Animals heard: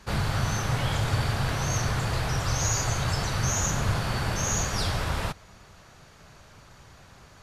Buff-throated Saltator